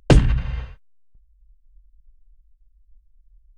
Power Motion Kick Drum - Nova Sound
Sound For The Peaceful 16 - Percussion Instruments developed by Nova Sound and Erace The Hate for the Power Two The Peaceful Campaign. Sounds Designed By Nova Sound
We need your support to continue this operation! You can support by:
Hop, Sound, Nova, Drum, Motion, Drums, Hip, Erace, Percussion, Hate, Kick, The, Power